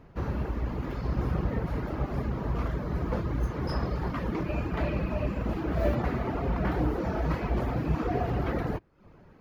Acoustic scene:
subway station